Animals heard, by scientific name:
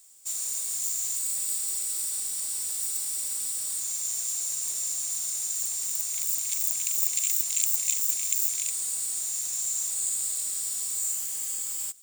Pseudochorthippus parallelus